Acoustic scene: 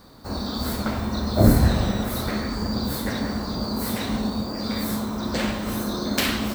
residential area